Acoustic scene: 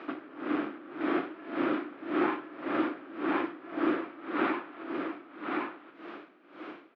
subway